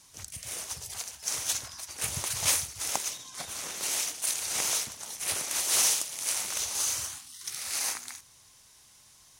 walking through autumn leaves
Walking through the crunchy autumn leaves
autumn, crunch, crunchy, foot, footstep, leaf, leaves, trees, walk, walking